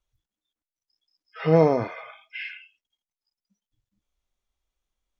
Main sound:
sigh